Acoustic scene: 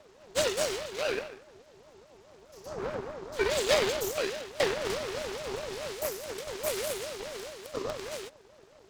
elevator